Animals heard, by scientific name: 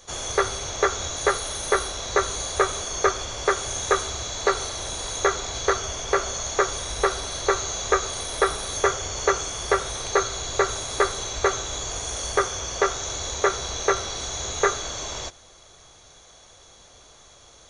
Boana faber